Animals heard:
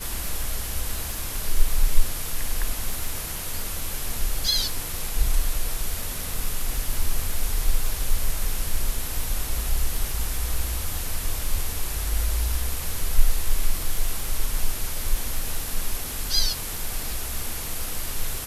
Hawaii Amakihi